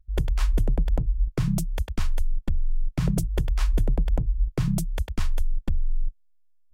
c sine ascending descending tom with hard drum snare hihat 150 bpm
drum loop with c sine bass.
bass, c, chord, drums, grime, sine